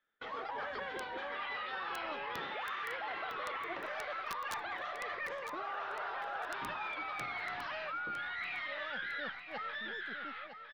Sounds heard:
laughter, human voice